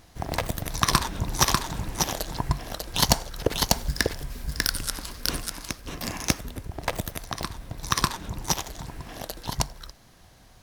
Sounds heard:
chewing and mastication